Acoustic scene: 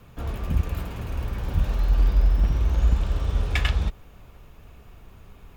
residential area